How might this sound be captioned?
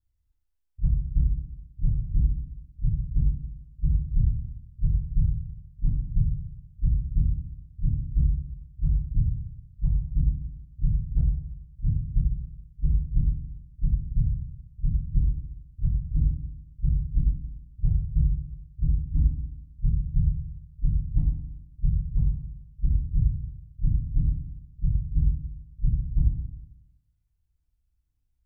heartbeat-60bpm-limited
A synthesised heartbeat created using MATLAB. Limited using Ableton Live's in-built limiter with 7 dB of gain.
body, heart, heart-beat, heartbeat, human, synthesised